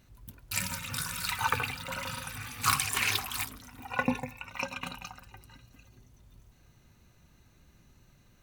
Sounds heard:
sink (filling or washing), water, domestic sounds and home sounds